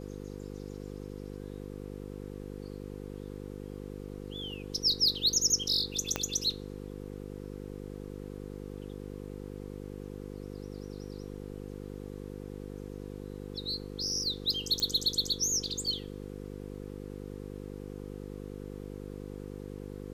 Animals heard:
Fox Sparrow, MacGillivray's Warbler, Wilson's Warbler